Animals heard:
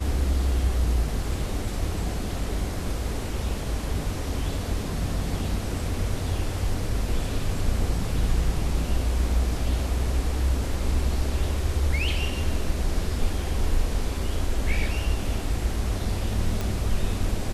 Great Crested Flycatcher, Red-eyed Vireo